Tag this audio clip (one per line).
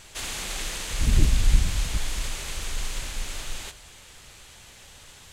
wind
trees
breeze
gentle